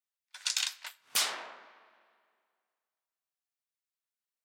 GASP Sniper Load and Fire 1
Sound FX for loading and firing a sniper rifle - variation 1.
Shot, FX, Weapon, Action, Sniper